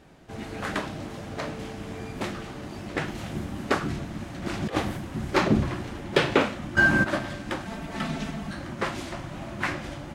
stairs thongs
Not terribly inspiring but a noise you hear in Australia quite often - I think in UK/USA the they may be called flip-flops?
Part of the accidental recording and sound is me walking up a timber tread spiral staircase that happened to be adjacent to the camcorder left on at floor level.
There is a small single chime approx. two thirds the way through which adds a bit of humanity to the take.
chime, flip-flops, shoes, thongs